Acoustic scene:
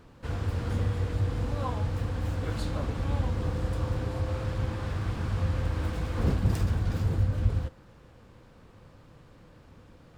bus